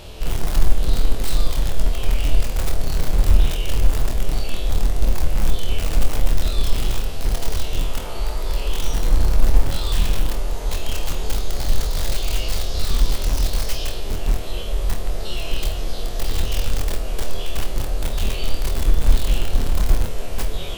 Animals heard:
Black-and-white Warbler, Black-throated Blue Warbler, Eastern Wood pewee, Ovenbird, Pine Warbler, Red-eyed Vireo, Yellow-bellied Sapsucker